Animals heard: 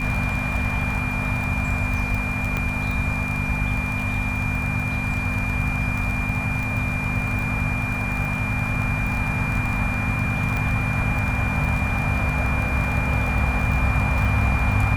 Gray Catbird